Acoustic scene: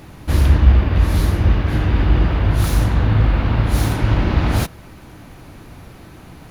residential area